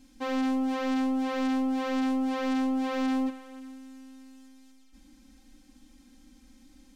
33 strings tone sampled from casio magical light synthesizer